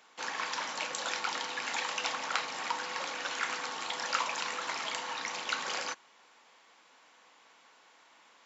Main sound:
pump